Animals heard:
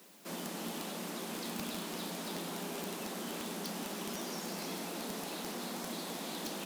Chestnut-sided Warbler, Ovenbird, Red-eyed Vireo